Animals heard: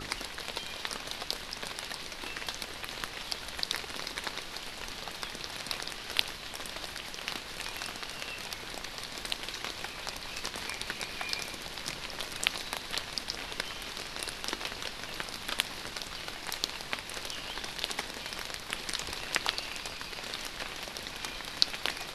Apapane, Iiwi